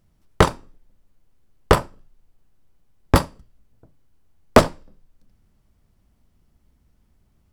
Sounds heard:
hammer, wood, tools